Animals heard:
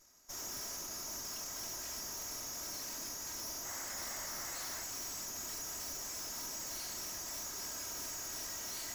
Black-faced Antthrush, Hauxwell's Thrush, Mealy Parrot, Plumbeous Antbird